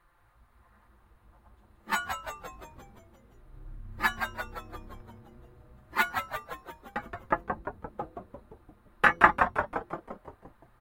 Some metal "shing" sounds, great for picking up swords or large knives. Created with a large, sharp chef's knife and a wooden cutting board. Recorded at close range in a relatively anechoic closet.
sword, sharpen, ring, steel, shing, sheath, draw, scrape, knife